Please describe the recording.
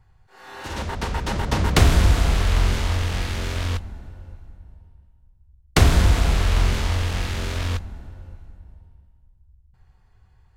Cinematic Rise-and-Hit 03
Cinematic Rise-and-Hit sound.
impact, rise-and-hit